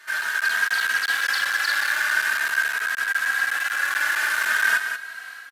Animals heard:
Hermit Thrush, Ovenbird